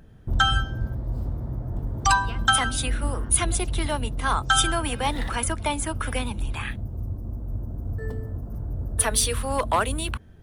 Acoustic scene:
car